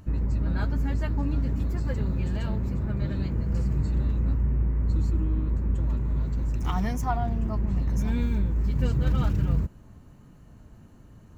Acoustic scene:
car